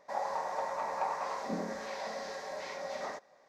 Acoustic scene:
restroom